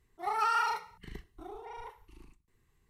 Cat meow sfx
animal, purring, cat, kitty, kitten, pet, meow, me